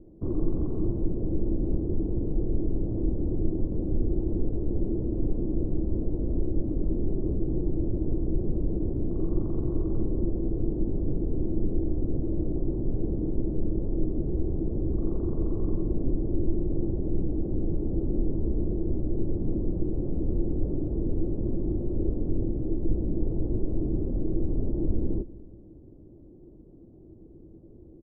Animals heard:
Black-throated Green Warbler, Dark-eyed Junco, Northern Flicker, Ovenbird